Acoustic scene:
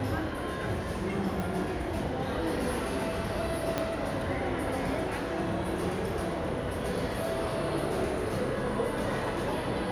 crowded indoor